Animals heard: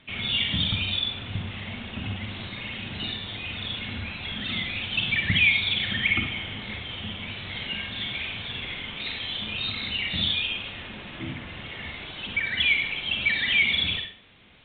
White-browed Robin-Chat